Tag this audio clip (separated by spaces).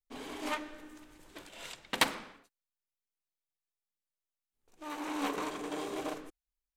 CZ Czech Panska